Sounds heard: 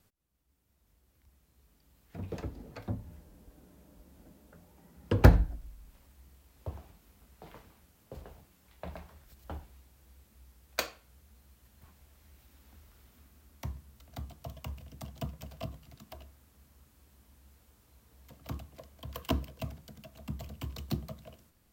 door open close, footsteps, keyboard typing, light switch